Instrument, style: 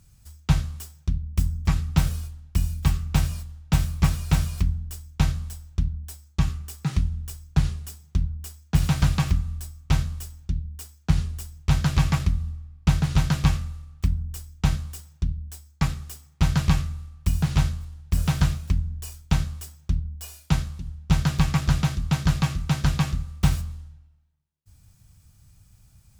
drum kit, rock